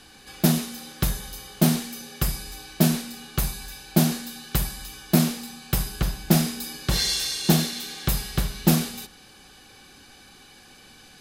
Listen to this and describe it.
Rock drum beats, various
Some drum beats I played on my Tama Superstar Hyperdrive kit. Tama Starphonic snare drum + Mapex Fastback 12" snare drum.
Some rock, some pop, some hip hop.
beat, drum-loop, drums, hip-hop, improvised, looped, rock, Tama